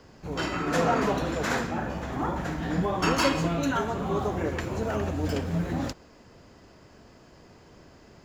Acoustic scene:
restaurant